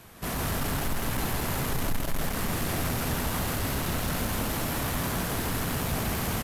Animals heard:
Gray-crowned Rosy-Finch